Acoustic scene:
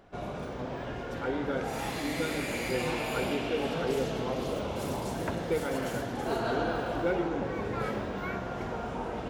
crowded indoor